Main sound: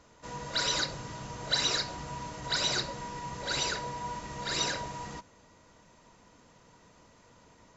slide rail